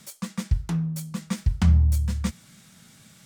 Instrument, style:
drum kit, latin